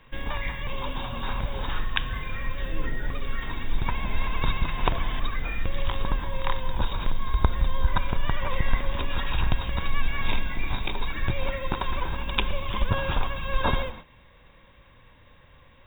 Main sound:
mosquito